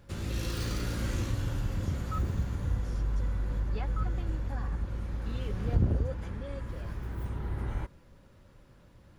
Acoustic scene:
car